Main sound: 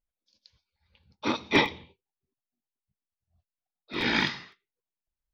throat clearing